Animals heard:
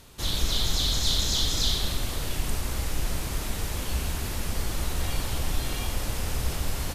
Ovenbird, Red-breasted Nuthatch